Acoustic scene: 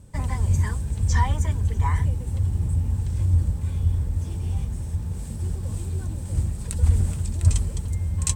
car